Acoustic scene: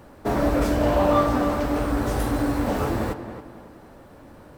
cafe